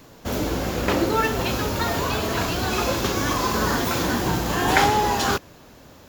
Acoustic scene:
restaurant